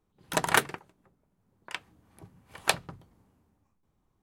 A garden gate bolt being slid open and closed. Recorded using a Zoom H4N. Very little atmosphere noise.